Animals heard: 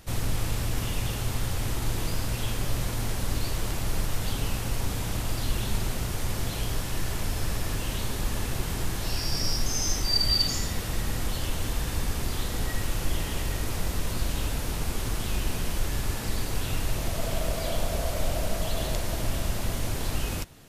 Black-throated Green Warbler, Red-eyed Vireo